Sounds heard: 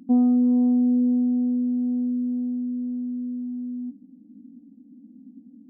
bass guitar, guitar, plucked string instrument, musical instrument, music